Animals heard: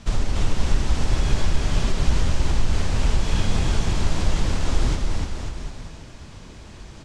Blue Jay